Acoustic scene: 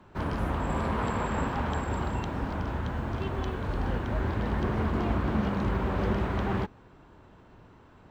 residential area